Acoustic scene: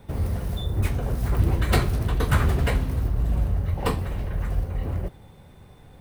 bus